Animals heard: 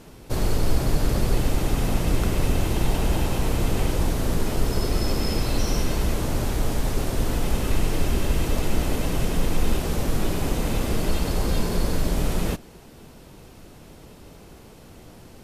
Black-throated Green Warbler, Dark-eyed Junco, Red-breasted Nuthatch